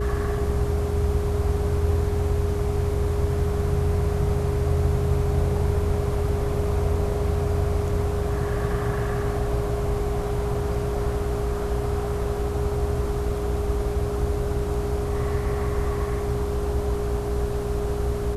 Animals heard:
unidentified bird